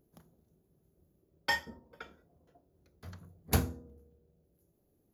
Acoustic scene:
kitchen